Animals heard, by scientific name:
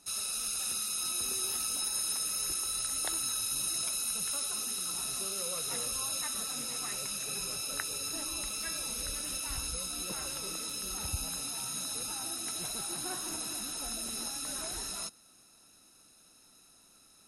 Macrosemia kareisana